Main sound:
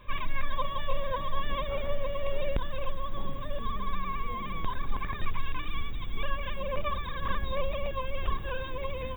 mosquito